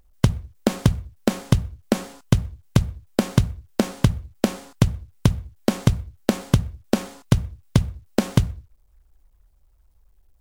A drum pattern in 5/5 time. Decided to make an entire pack up. Any more patterns I do after these will go into a separate drum patterns pack.
pattern, full, 4, 5-4, kit, 5, drum